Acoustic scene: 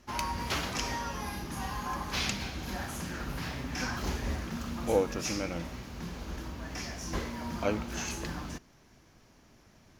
restaurant